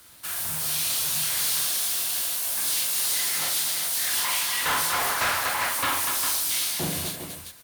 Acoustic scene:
restroom